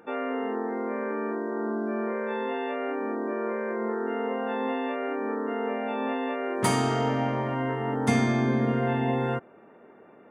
SB tones+guitar v2
Sound sketch using Markov process to generate a minimal sound scape using 10 sine wave tones at frequencies from the c-minor scale. Sine wave attacks are smooth here, sounding almost like an undulating electronic ogran. Guitar chords are related to c-minor scale and are also chosen using the same Markov process.